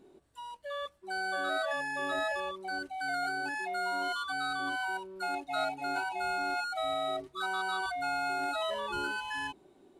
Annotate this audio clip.
Organillo played in the streets of Santiago de Chile. In Chile, whoever plays the organillo is commonly called "organillero".
chile, organillero, santiago